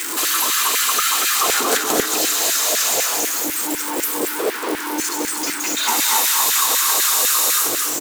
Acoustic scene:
kitchen